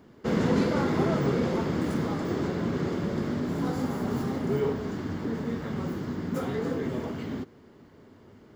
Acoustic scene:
subway station